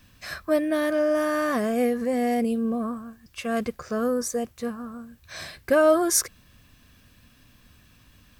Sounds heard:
female singing, singing, human voice